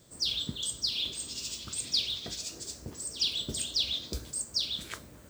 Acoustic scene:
park